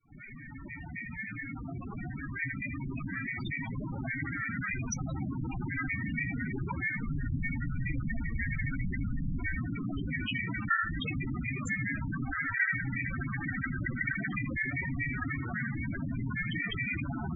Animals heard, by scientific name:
Boana bischoffi, Sphaenorhynchus surdus